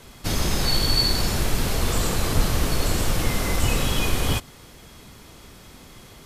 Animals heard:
Black-throated Green Warbler, Hermit Thrush, Winter Wren